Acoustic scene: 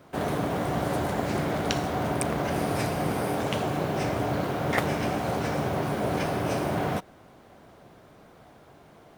park